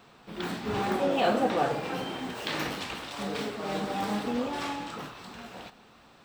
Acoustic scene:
crowded indoor